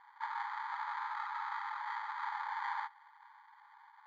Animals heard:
Canada Goose, Tufted Titmouse